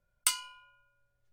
recordings of variouts trumpet extended techniques, performed by David Bithell, recorded by Ali Momeni with a Neumann mics (marked .L) and an earthwords (marked .R). Dynamics are indicated with from pp (very soft) to ff (very loud). V indecas valve, s and l indicate short and long, pitches in names indicate fingered pitches,